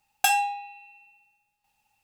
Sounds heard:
bell